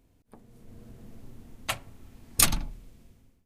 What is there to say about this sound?
Office Door Close
Door being shut
door, close, wooden